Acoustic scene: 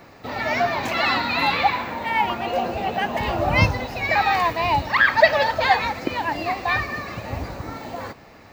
residential area